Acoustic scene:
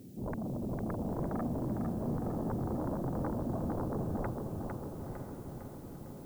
residential area